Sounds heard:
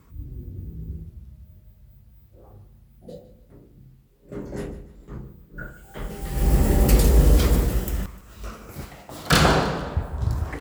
door open close, footsteps